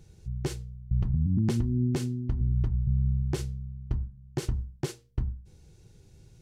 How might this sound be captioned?
Hip-Hop Loop #1
A hip-hop/rap loop made in FL Studio.
bass, beat, beats, deep, dope, drum, drum-kit, drums, funky, ghetto, groovy, hard, hip, hip-hop, hop, improvised, kick, loop, loops, music, old-school, rap, sample, slow, smooth, song, vintage